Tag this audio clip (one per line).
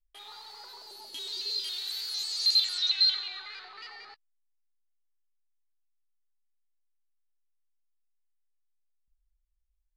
space-ships
sf
alien
outerspace